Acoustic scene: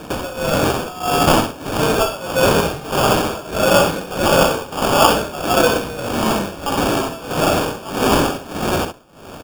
crowded indoor